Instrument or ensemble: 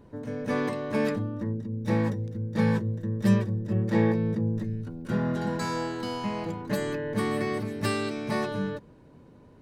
acoustic guitar